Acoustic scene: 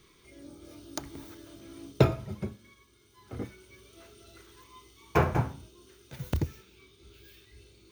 kitchen